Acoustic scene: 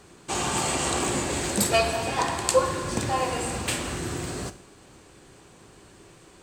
subway station